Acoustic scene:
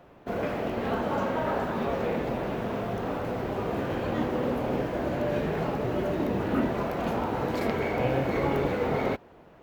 crowded indoor